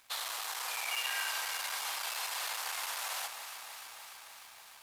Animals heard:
Ovenbird, Wood Thrush